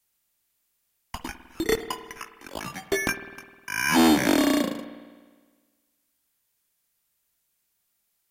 A short sample from a speak and spell toy that I've circuit bent, recorded into my computer via the headphone output of the toy.
toy, bent, circuit